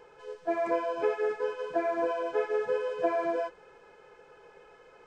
Suitable for a scene of one person concerned about another.
idoneo para una escena de una persona preocupada por otra
concert, scared, thinking